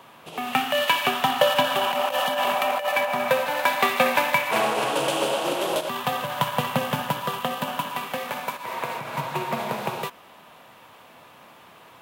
ARP Synth and Chords FX
chords, synth